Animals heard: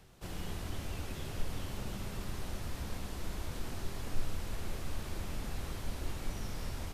Brown Creeper, Scarlet Tanager